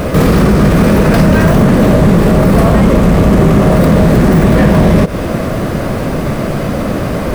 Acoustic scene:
subway